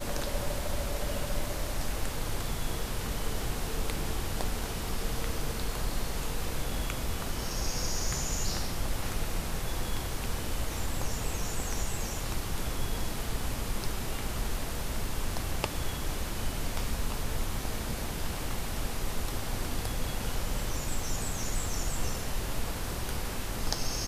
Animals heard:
Black-and-white Warbler, Black-capped Chickadee, Black-throated Green Warbler, Northern Parula, Pileated Woodpecker